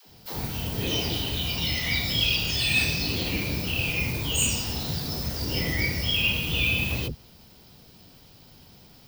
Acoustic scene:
park